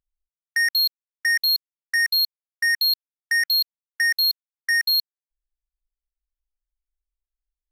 archi scifi alarm tracking 01
Science fiction alarm for radar or tracking an object. Synthesized with KarmaFX.
alarm, danger, fictional, indication, indicator, science-fiction, scifi, synthesized, synthesizer, tracked, tracking, warning